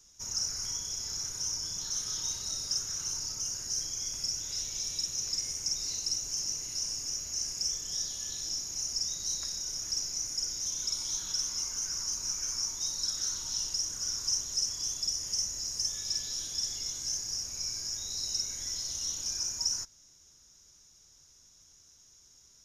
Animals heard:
Cinereous Tinamou, Dusky-capped Greenlet, Fasciated Antshrike, Hauxwell's Thrush, Piratic Flycatcher, Pygmy Antwren, Thrush-like Wren, Undulated Tinamou